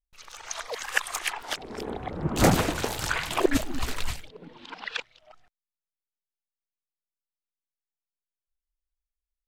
Disgusting Gush
A freaky gush effect with reversed water samples. Mainly a test sample.
Note: has markers that say barnacle vomit - not its intention (but can be used as that if you want), as I was sound modding Half Life's barnacle with this sound.
plop, inhuman, bloody, splat, gore, weird, gusher, wet, gushing, soggy